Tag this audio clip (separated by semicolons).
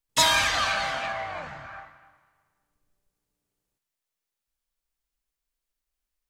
Metal; Korg; NX5R; Stab